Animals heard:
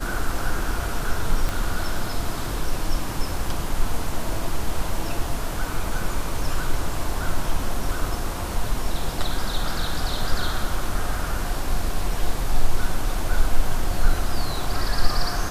American Crow, Black-throated Blue Warbler, Ovenbird, Unknown Mammal